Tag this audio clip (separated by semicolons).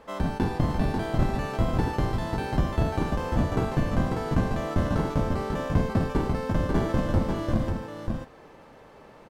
Music; Drums; Pixel